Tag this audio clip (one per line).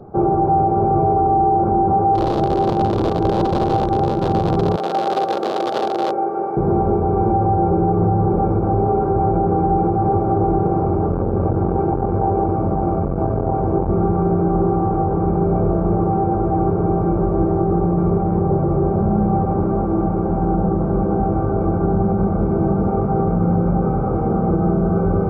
evolving
ambient
artificial
soundscape
experimental